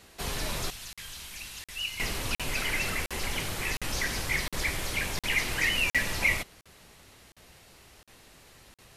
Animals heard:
Yellow-whiskered Greenbul